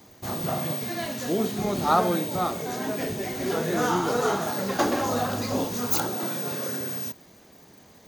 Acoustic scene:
crowded indoor